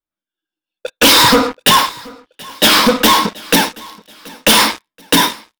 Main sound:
cough